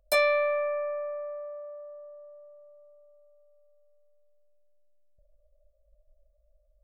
Celtic Harp D5
I used the `Pluck`-Function of Audacity,to create this sound.
Celtic-Harp, Ethnic, Harp, Koto, Plucked, Strings